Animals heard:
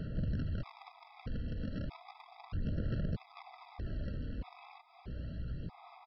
Great Crested Flycatcher